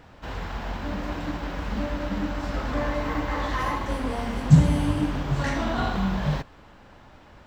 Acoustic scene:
cafe